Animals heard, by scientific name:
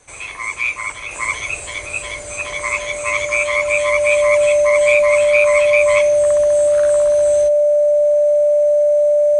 Boana albomarginata, Phyllomedusa distincta